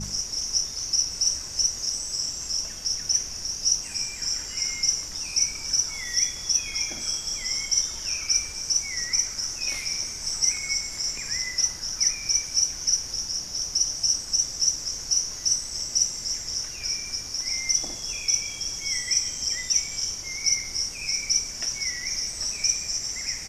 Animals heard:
Amazonian Grosbeak, Black-faced Antthrush, Buff-breasted Wren, Hauxwell's Thrush, Thrush-like Wren, White-bellied Tody-Tyrant, unidentified bird